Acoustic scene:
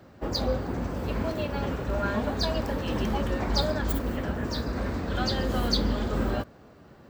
park